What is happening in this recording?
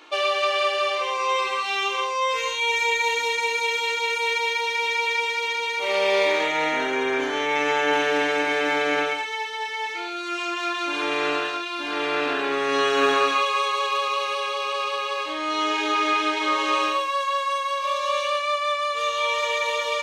Sad Loop #3
A Sad loop made in FL Studio.
2023.